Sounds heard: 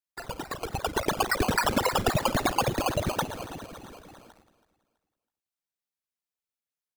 chime, bell